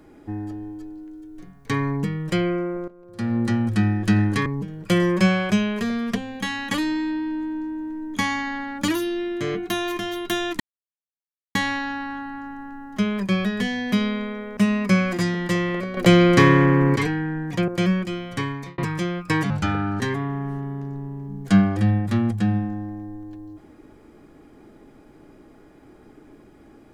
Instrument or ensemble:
acoustic guitar